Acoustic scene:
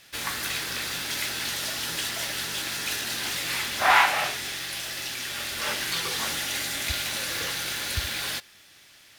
restroom